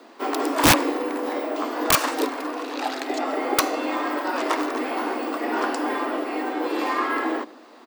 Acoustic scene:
cafe